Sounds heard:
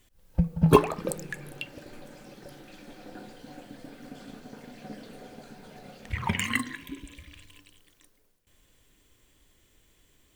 bathtub (filling or washing), sink (filling or washing), domestic sounds and home sounds